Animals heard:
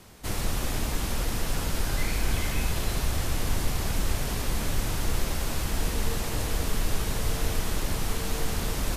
Swainson's Thrush